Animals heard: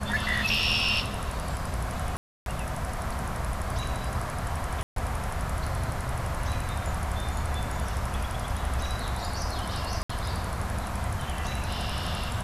American Robin, Common Yellowthroat, Red-winged Blackbird, Song Sparrow